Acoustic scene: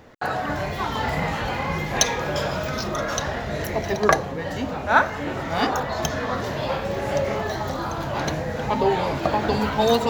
restaurant